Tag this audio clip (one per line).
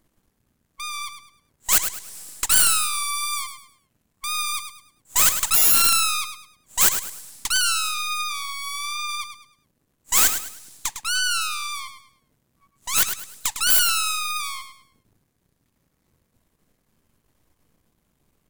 toy
cry
crying